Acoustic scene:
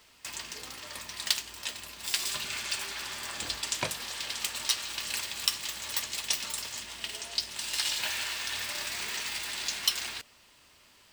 kitchen